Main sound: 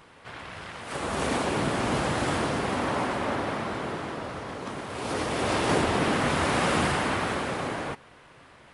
waves